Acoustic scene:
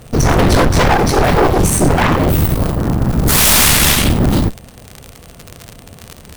bus